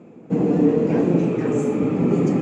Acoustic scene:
subway station